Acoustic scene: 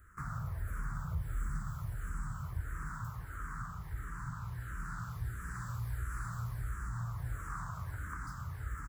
street